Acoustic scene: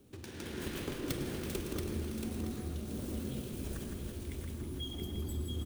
elevator